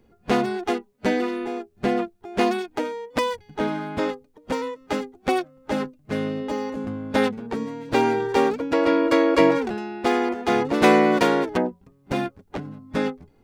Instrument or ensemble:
acoustic guitar